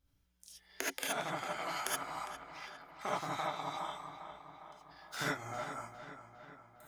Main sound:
laughter